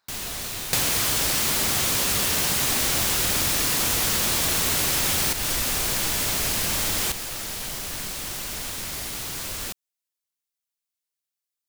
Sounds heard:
yell, shout, human voice